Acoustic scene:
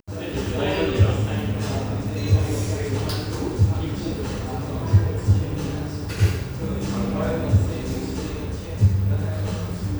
cafe